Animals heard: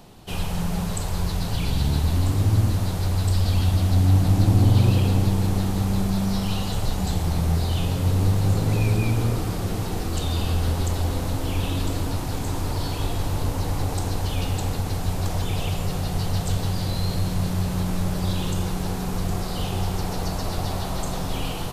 Broad-winged Hawk, Red-eyed Vireo, Unknown, Unknown Mammal